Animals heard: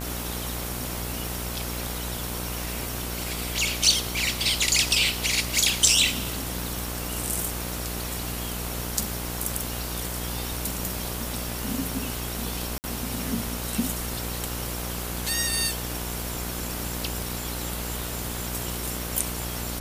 Gray-backed Camaroptera, White-browed Sparrow-Weaver